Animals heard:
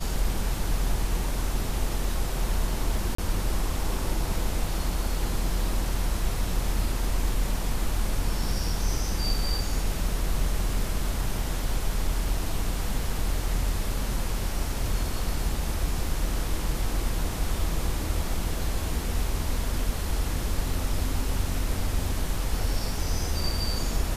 Black-throated Green Warbler